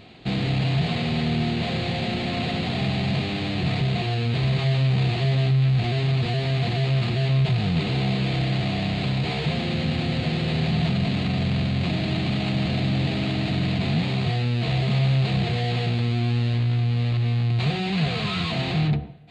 Heavy Guitar Theme
A heavy guitar rock jamming music theme. Maybe someone can find creative use for it?
amplifier, distortion, electric, guitar, hard, heavy, jam, melody, metal, music, overdrive, pedal, rock, song, stoner, theme